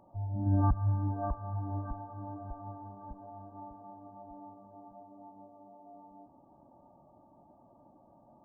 KFA21 100BPM
A collection of pads and atmospheres created with an H4N Zoom Recorder and Ableton Live
ambience, atmospheric, calm, chillout, chillwave, distance, electronica, euphoric, far, melodic, pad, polyphonic, soft, spacey, warm